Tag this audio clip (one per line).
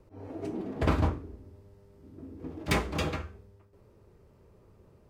Gottlieb
bar-athmosphere
bronco
Scarlett-18i20
bumper
game
arcade
Neumann-KM-184
Zoom-H2N
pinball
gameroom
Focusrite
plunger
flipper